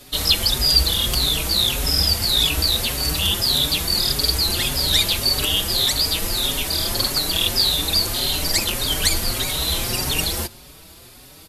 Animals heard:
Eurasian Skylark